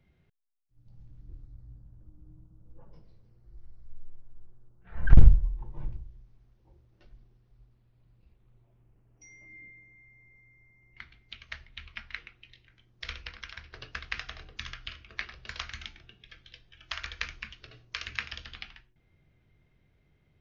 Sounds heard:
keyboard typing, phone ringing, window open close